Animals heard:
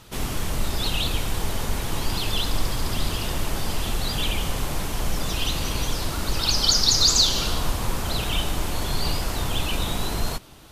Chestnut-sided Warbler, Chipping Sparrow, Eastern Wood pewee, Red-eyed Vireo